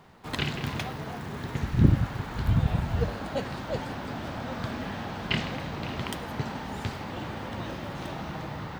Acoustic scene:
residential area